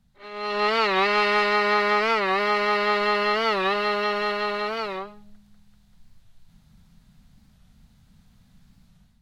violin arco vib G#2
violin arco vibrato
violin, arco